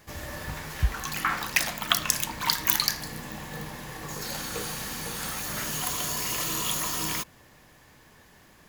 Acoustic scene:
restroom